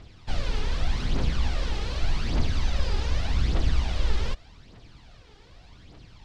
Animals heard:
Black-throated Green Warbler